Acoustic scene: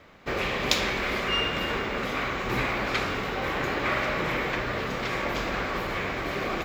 subway station